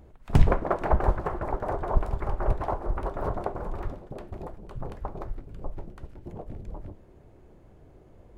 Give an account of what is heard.
Sound for a spaceship or Prison.
abstract, space